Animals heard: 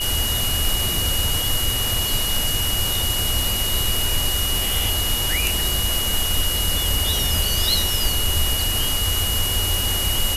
Hawaii Amakihi